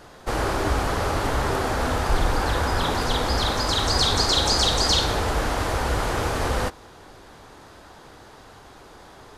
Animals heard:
Ovenbird